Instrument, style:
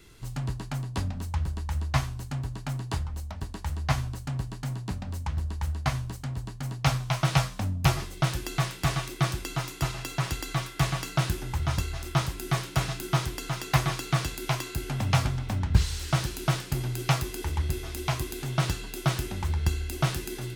drum kit, latin